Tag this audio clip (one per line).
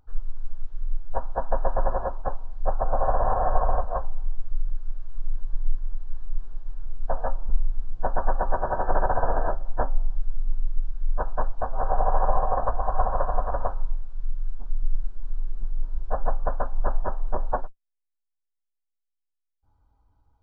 Creaking
destructive
editing
high
pressure
Sinking
sound
Submarine
underwater